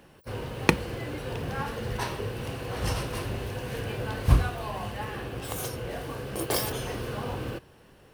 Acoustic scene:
restaurant